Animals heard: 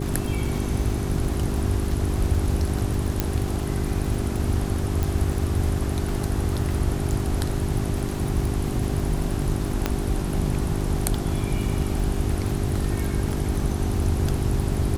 Wood Thrush